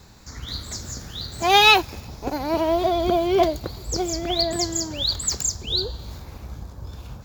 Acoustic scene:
park